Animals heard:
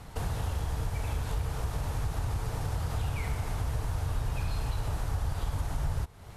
Gray Catbird